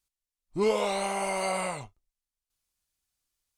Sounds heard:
shout, human voice